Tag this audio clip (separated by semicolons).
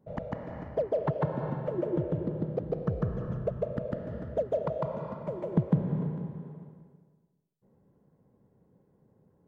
loop; groove; rhytmic; 100bpm; sequence; multisample